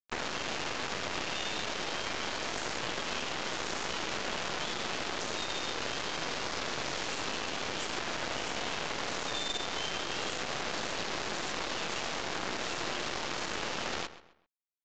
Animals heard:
Black-capped Chickadee, Red-eyed Vireo